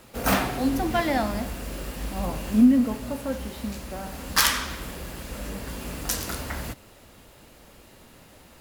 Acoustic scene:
restaurant